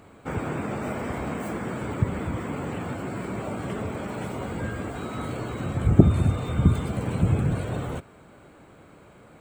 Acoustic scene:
street